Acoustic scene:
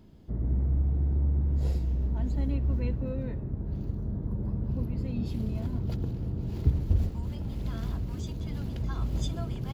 car